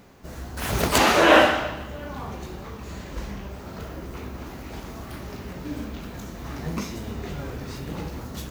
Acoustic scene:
crowded indoor